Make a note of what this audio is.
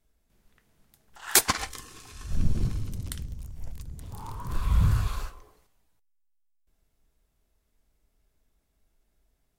A torch is lit with a matchbox and then blown out by a sudden wind.